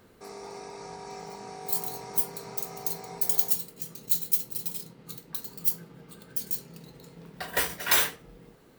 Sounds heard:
coffee machine, cutlery dishes, microwave